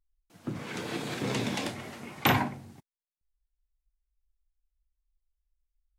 Closet Door (sliding and hitting)
Sliding door closing
close, closet, closing, door, slide